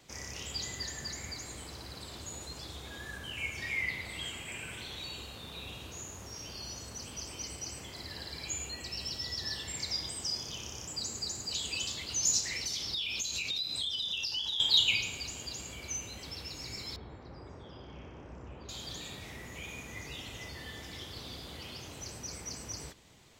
French Forest Springtime
Happy forest at the end of the day.
MixPre-3
2x Oktava MK012
ORTF
Birds, Nature, Peaceful, Field-recording, Forest